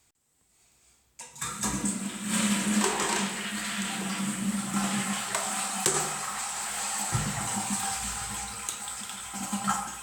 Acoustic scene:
restroom